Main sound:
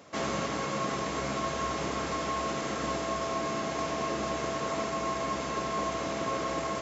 fan